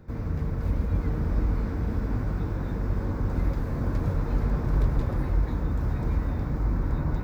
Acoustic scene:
car